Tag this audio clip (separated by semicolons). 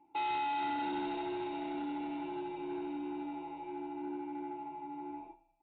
cymbal; perc; percussion; ride